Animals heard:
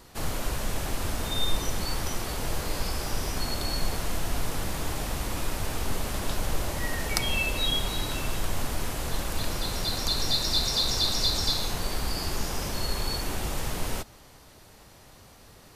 Black-throated Green Warbler, Hermit Thrush, Ovenbird